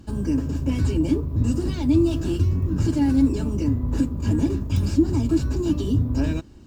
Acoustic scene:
car